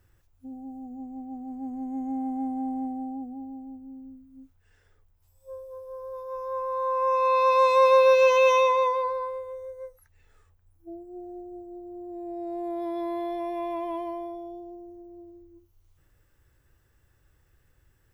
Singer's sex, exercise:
male, long tones